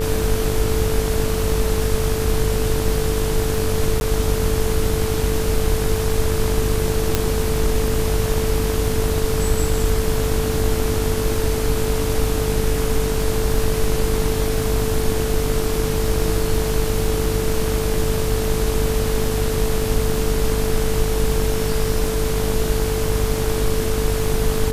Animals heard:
Black-throated Green Warbler, Golden-crowned Kinglet